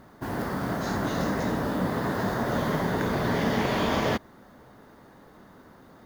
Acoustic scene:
residential area